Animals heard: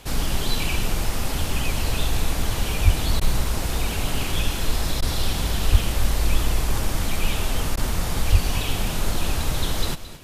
Ovenbird, Red-eyed Vireo